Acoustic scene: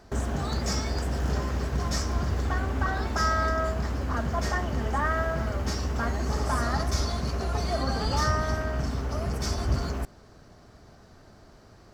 street